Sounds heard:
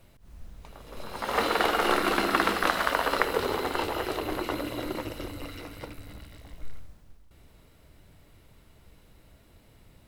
engine